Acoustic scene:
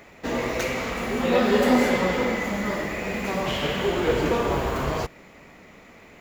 subway station